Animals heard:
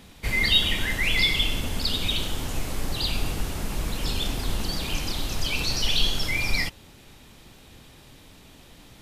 Ovenbird, Red-eyed Vireo, Rose-breasted Grosbeak